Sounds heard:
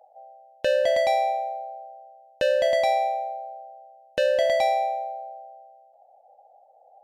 ringtone, keyboard (musical), musical instrument, music, telephone, alarm